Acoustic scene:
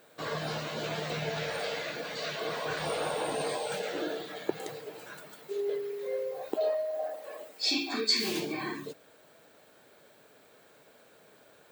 elevator